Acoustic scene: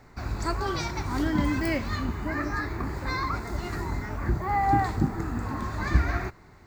park